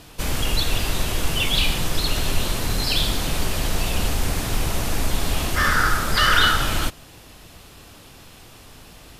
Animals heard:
American Crow, Red-eyed Vireo